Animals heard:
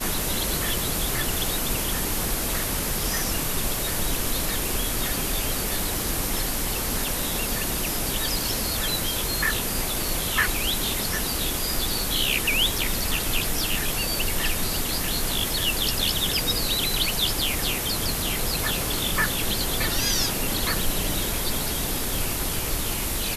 Erckel's Francolin, Eurasian Skylark, Hawaii Amakihi, House Finch